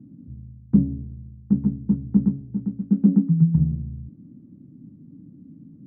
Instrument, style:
drum kit, jazz